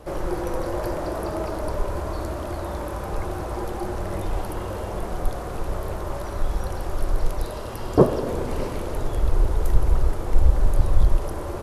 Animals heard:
Song Sparrow